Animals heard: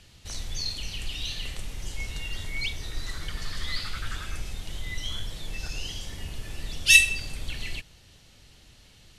Apapane, Hawaii Amakihi, Hawaii Creeper, Iiwi, Omao, Warbling White-eye